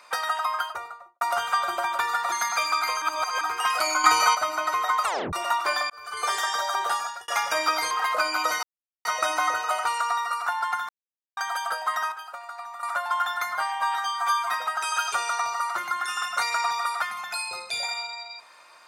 fast ukulele
A ukulele warped into a fast tune.Hope you like it!